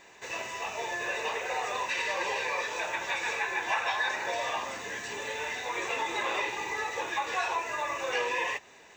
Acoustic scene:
restaurant